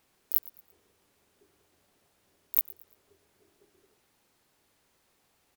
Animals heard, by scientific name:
Phaneroptera nana